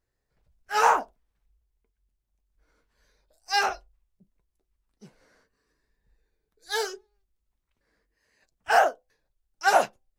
Male 20 yo was shot on back / sword stroke / grenade explode on foot